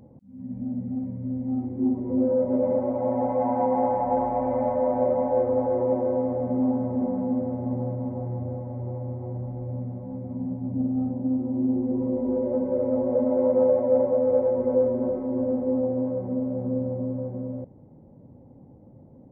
ab merge atmos
a evolving sweepy pad with suspense
horror, pad, drone, evolving